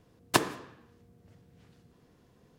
Theatrical Sandbag dropped near microphone on concrete floor.
Recorded with AKG condenser microphone M-Audio Delta AP